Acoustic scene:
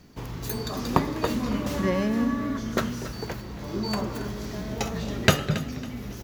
crowded indoor